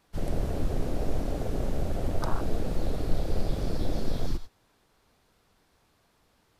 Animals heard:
Ovenbird